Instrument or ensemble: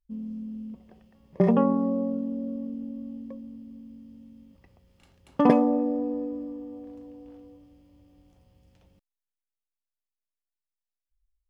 electric guitar